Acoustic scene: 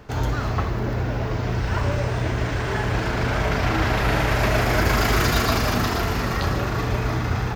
residential area